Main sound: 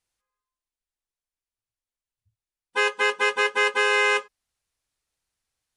car